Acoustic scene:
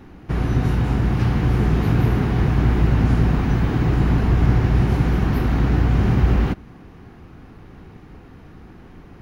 subway station